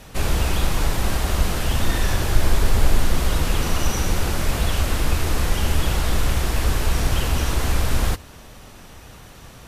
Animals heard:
Blue Jay, Red-eyed Vireo